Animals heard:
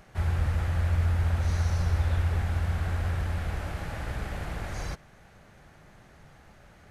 Gray Catbird